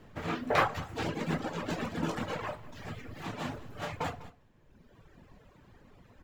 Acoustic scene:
restroom